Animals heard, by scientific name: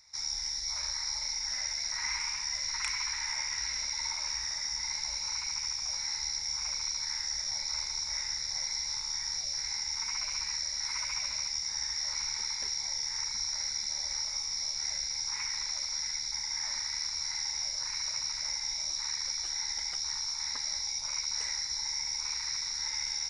Boana albopunctata, Boana lundii, Physalaemus cuvieri